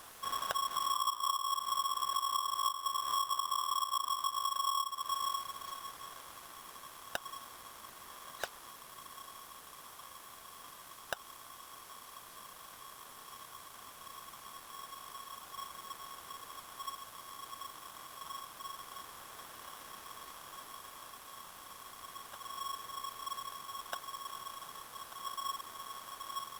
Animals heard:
Hawaii Amakihi, House Finch